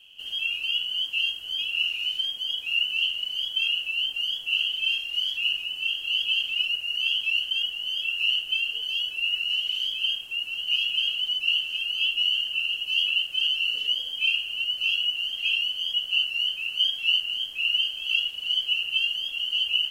These were recorded May 26 2007, about two weeks after the first spring peepers (Pseudacris crucifer) were heard in the area. A dog in a distant garden can be heard barking a couple of times in this recording, but if anyone needs a clean recording I can probably find another, similar-length section of the original without extraneous sound. Or it could probably be edited out without too much trouble.
spring-peepers, tree-frogs, forest, night, pseudacris-crucifer, cape-breton